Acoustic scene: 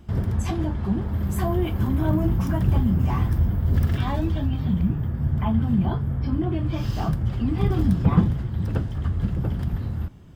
bus